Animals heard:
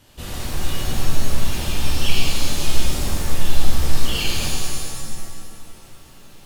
Ovenbird, Red-eyed Vireo